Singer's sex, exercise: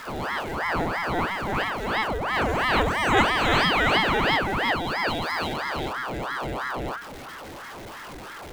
male, scales